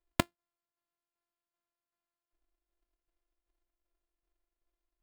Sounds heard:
finger snapping, hands